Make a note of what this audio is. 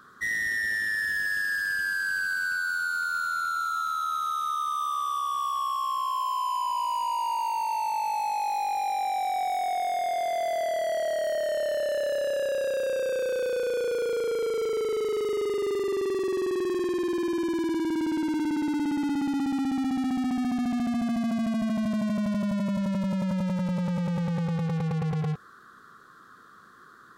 Firework/Bomb Dropping/Riser
Sounds like the uplift to the drop of an EDM track, but can also be used as a firework sound effect, or for a bomb dropping.
Created using a low-passed square wave, over-compressing it, distorting it, playing 2 notes a semitone apart and pitch shifting.
missle, uplift, drop, bomb, boom, FX, riser, whistle, fire-works, rockets, war, fire-crackers, bullet, explosion, rocket, battle, firecrackers, fourth-of-july, firework, gun, fireworks